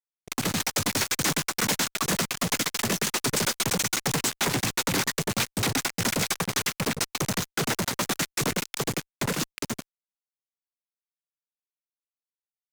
This is a digital mastered single horse galopp.
run, gallop, horse, Galopp